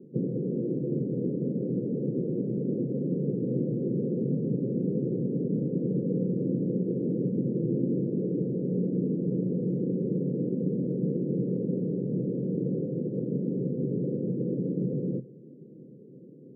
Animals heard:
Hermit Thrush, Ovenbird